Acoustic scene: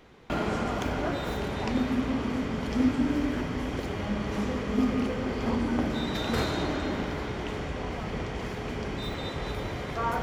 subway station